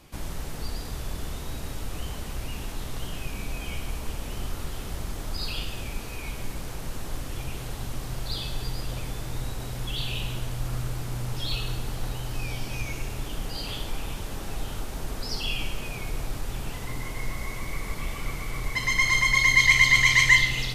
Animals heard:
Black-throated Blue Warbler, Eastern Wood pewee, Ovenbird, Pileated Woodpecker, Red-eyed Vireo, Scarlet Tanager, Tufted Titmouse